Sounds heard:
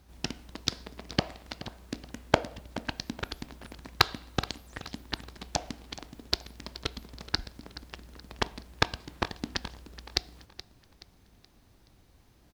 hands